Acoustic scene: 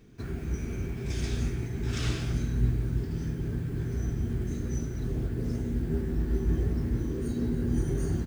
residential area